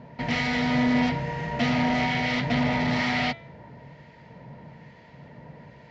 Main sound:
slide rail